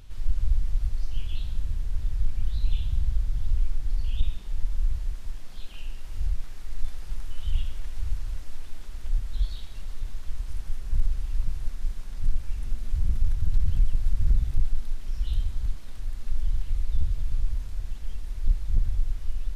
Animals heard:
Red-eyed Vireo